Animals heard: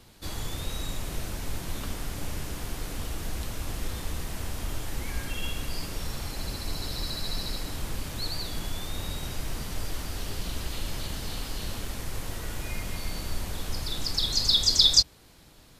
Eastern Wood pewee, Ovenbird, Pine Warbler, Wood Thrush